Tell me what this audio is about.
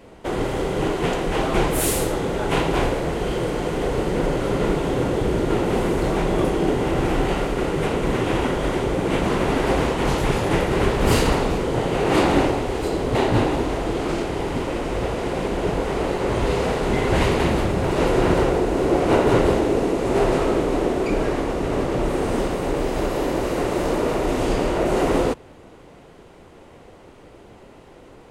Subway Train Arriving to Station (NYC)
Sound of an NYC subway train arriving to station.
*If an MTA announcement is included in this recording, rights to use the announcement portion of this audio may need to be obtained from the MTA and clearance from the individual making the announcement.
departure, platform, underground, Spanish-announcement, train-station, ambiance, field-recording, subway-platform, New-York-City, subway-announcement, station, MTA, arrival, west-side, NYC, announcement, IRT, railway-station, train, metro, 1-train, transit, railway, departing, subway